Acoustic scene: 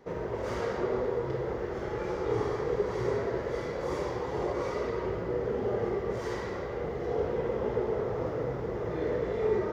restaurant